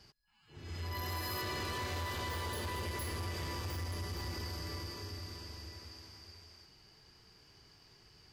cinematic intro
cinematic, intro, intros, logo, logos, opening, trailer, videos